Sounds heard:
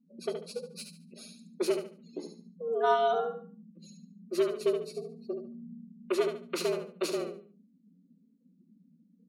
human voice